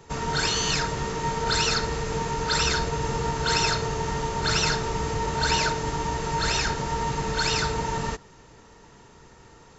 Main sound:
slide rail